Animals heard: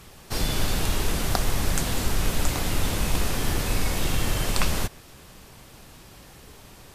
Hermit Thrush